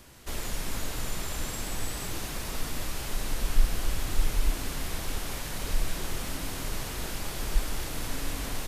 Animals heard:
Golden-crowned Kinglet